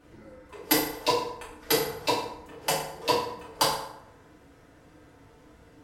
session 3 LBFR Mardoché & Melvin [7]
Here are the recordings after a hunting sounds made in all the school. Trying to find the source of the sound, the place where it was recorded...
rennes, labinquenais, sonicsnaps, france